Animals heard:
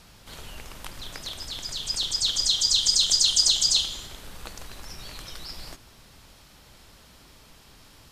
Ovenbird, Red-eyed Vireo